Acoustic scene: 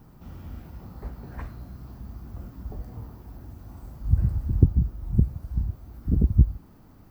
residential area